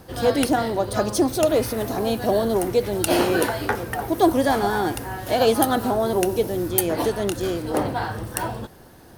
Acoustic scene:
crowded indoor